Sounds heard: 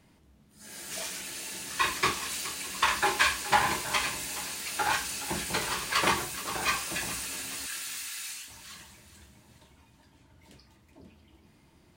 cutlery dishes, running water